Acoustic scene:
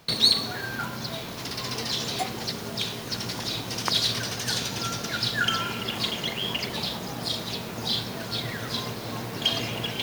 park